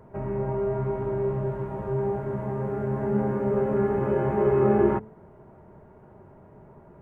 Ambient Wave 36
Combination of previous sounds.
This marks the end of Pack 3. I don't like going over half a gig on sound packs. So now onto pack 4 ;)
Ambient Wave 31
Ambient Wave 14
Elementary Wave 11
Ambiance, Drone, Drums, Cinematic